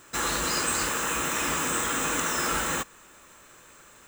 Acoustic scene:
park